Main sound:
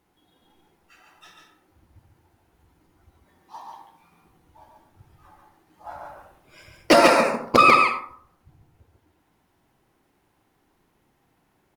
cough